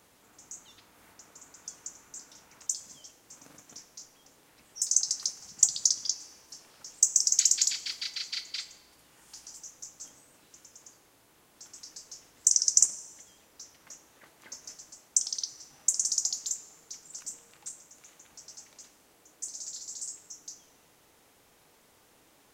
20061230.little.bird
call of a little bird. Don't know which species, maybe some kind of Warbler
birds, chirps, field-recording, nature, south-spain, winter